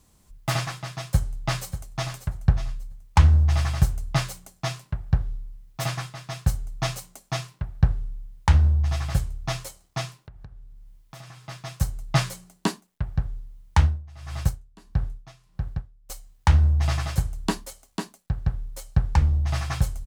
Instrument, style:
drum kit, rock